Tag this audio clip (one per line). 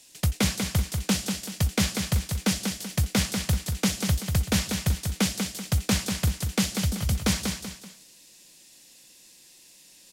bassdnbloop
drum
free